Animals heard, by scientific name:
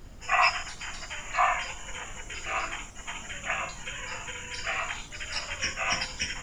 Dendropsophus minutus, Dendropsophus nanus, Leptodactylus podicipinus, Physalaemus albonotatus, Scinax fuscovarius